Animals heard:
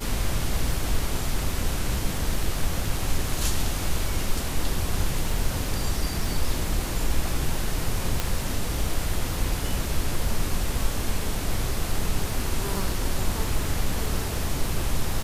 Yellow-rumped Warbler